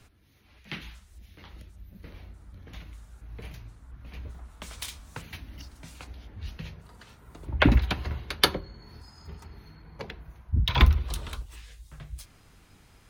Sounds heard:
footsteps, window open close